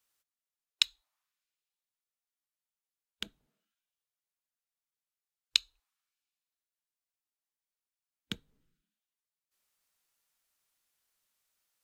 A rocker switch being swithched on and off.
click, domesticclunk, switches, electricity, electric, switch, rocker, off